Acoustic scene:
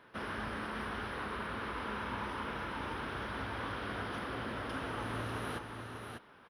street